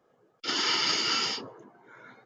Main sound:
sniff